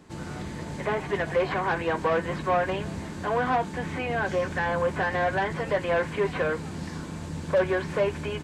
Passenger plane landing to Tegucigalpa // Matkustajakone laskeutuu Tegucigalpaan
Matkustajakone Tegucigalpaan (Honduras). Lentoa matkustamossa, vaimeaa puheensorinaa. Kuulutus espanjaksi ja englaniksi. 1'50" äänimerkki, ping-pong. N. 4' laskeutuminen ja jarrutus. Kuulutus espanjaksi ja englanniksi.
Place/paikka: Tegucigalpa Airport
Date/aika: 1987